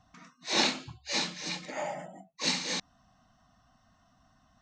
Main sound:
sniff